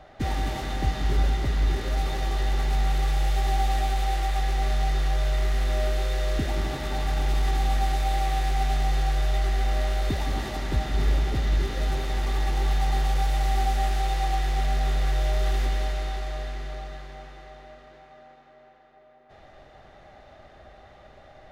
metal pads
Synthesized droning bass / pad.
Made with Native Instrument Massive.
ambient, artificial, bass, distorted, drone, pad, space, synthesized